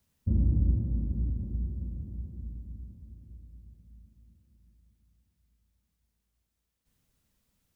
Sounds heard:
boom, explosion